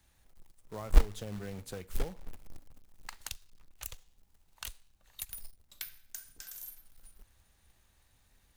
180081 Rifle Chambering 01
Chambering and ejection of an empty .308 rifle